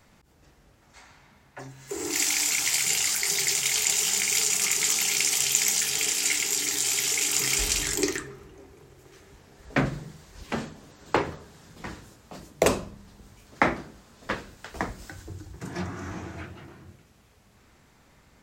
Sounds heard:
footsteps, light switch, running water, wardrobe drawer open close